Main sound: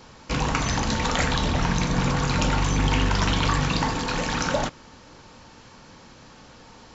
pump